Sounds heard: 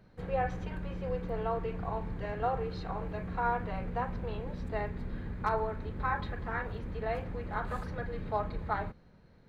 boat and water vehicle, vehicle